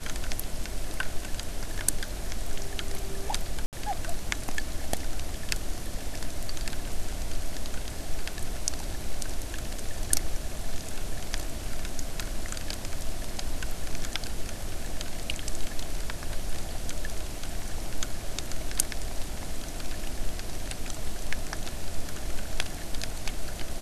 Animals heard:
Hawaiian Petrel